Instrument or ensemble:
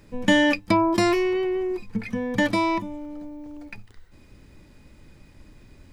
acoustic guitar